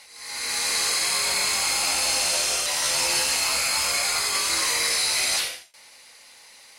Screech FX
A screechy sound effect.